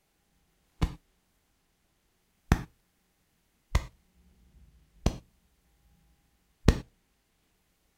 Various sounds created by hitting a pillow. I used it for soccer kicks. Recorded with a Zoom H2n Handy Recorder.
soccer, hit, kick, impact, ball, football, various